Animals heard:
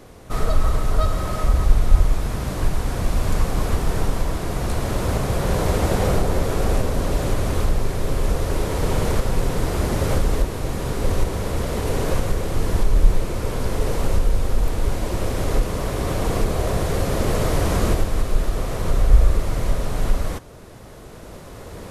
Canada Goose